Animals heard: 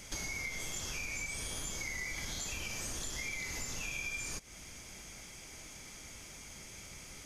Hauxwell's Thrush